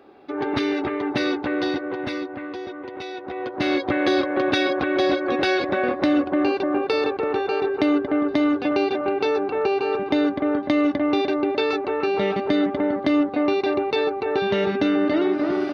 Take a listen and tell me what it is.
race in space
atmospheric song, played by electric guitar, using delay. temp 100, side 4\4.